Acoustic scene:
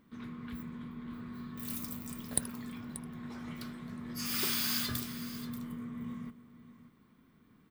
restroom